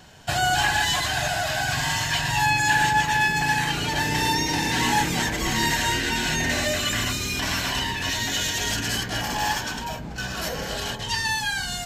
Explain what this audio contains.
a noisy playground carrousel "played" as an musical instrument in a suburbian square in São Paulo Brazil.